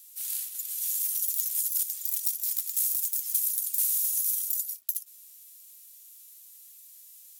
Coins Pouring 06
A simple coin sound useful for creating a nice tactile experience when picking up coins, purchasing, selling, ect.
gaming, Purchase, Realistic, Game, videogame, Gold, indiegamedev, Video-Game, indiedev, Sell, Coin, games, Money, Currency, Coins, videogames, gamedev, sfx, gamedeveloping